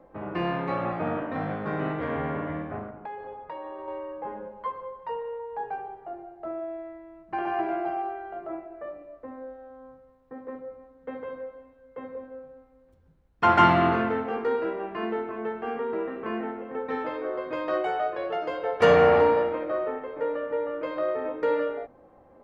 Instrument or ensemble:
solo piano